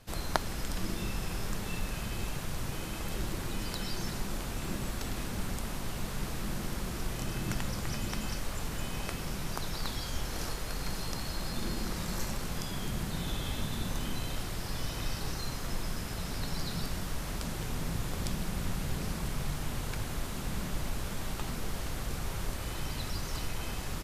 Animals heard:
Black-throated Blue Warbler, Blackburnian Warbler, Blue Jay, Golden-crowned Kinglet, Magnolia Warbler, Red-breasted Nuthatch, Winter Wren, Yellow-rumped Warbler